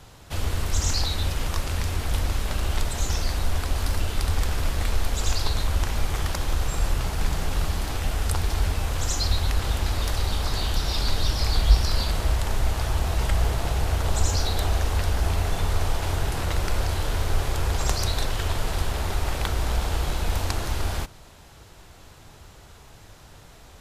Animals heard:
Black-capped Chickadee, Common Yellowthroat, Ovenbird